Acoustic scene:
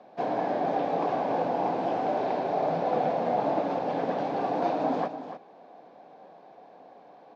crowded indoor